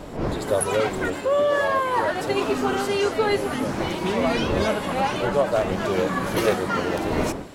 Playground Milton Park 2
Recording of loads of children and adults on a a playground.
Location: Milton Park, Cambridge, UK
Equipment used: Zoom H4 recorder
Date: 24/09/15
playground, children, talking, play, adults, kids